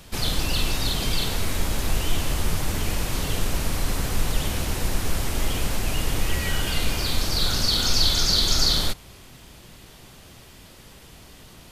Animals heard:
Ovenbird, Red-eyed Vireo, Wood Thrush